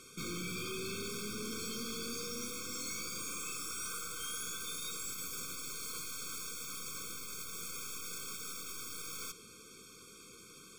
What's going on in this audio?
jetcar start01
startup of a jet powered race car
audio ripped from HV40 video using Premiere Pro CS6
taken at Alaska Raceway Park